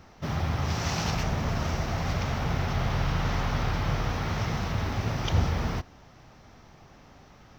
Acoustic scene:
residential area